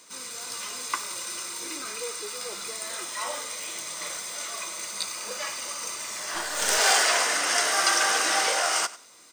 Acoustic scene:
restaurant